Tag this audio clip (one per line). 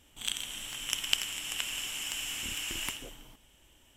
vape
sizzle
vaporizer